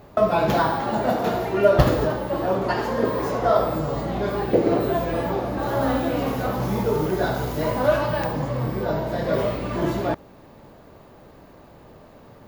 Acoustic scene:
cafe